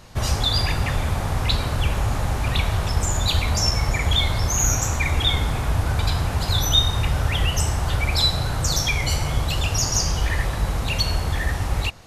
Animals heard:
Gray Catbird